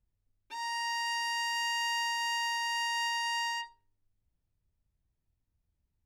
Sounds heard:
bowed string instrument, musical instrument, music